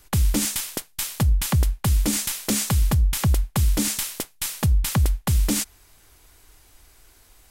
dubstep loop 140BPM 1
140, loop, kick, dubstep, BPM, snare, hat, hi